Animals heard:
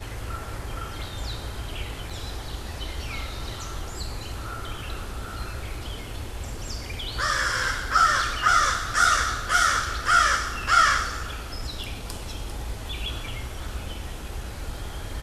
American Crow, Gray Catbird